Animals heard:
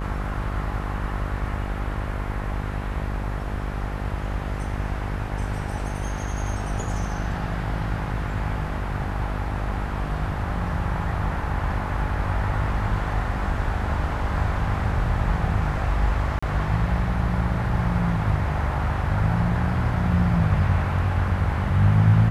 Downy Woodpecker